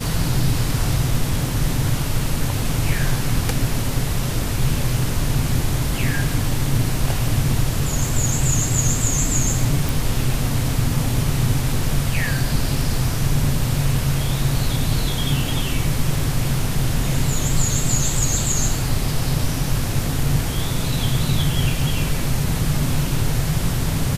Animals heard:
Black-and-white Warbler, Black-throated Blue Warbler, Ovenbird, Veery